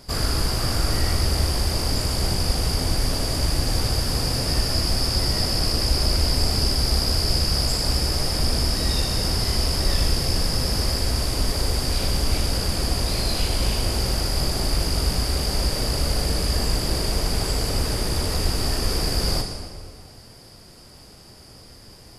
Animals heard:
American Crow, Blue Jay